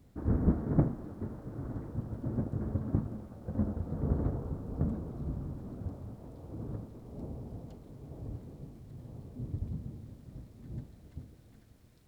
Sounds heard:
thunder, thunderstorm